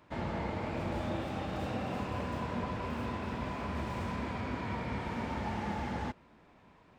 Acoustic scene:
subway station